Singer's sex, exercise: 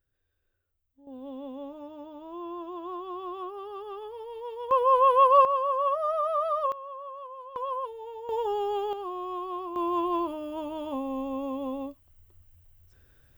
female, scales